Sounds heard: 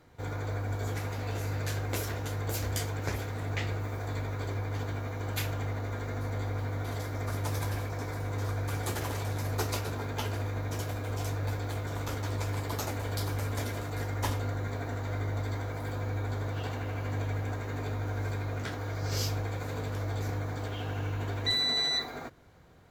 footsteps, keyboard typing, microwave